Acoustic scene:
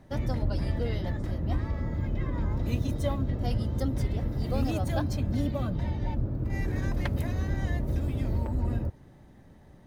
car